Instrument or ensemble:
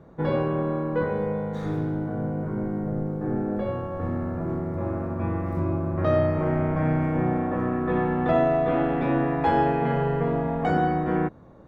solo piano